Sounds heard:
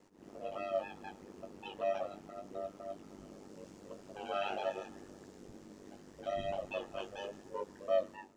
bird vocalization and bird call and bird song, bird, wild animals, animal